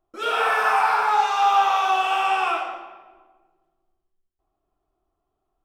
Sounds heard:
screaming, human voice